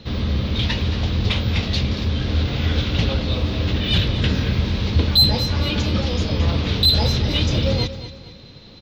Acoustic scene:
bus